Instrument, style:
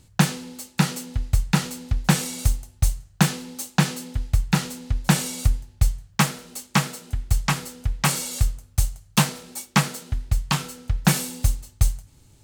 drum kit, funk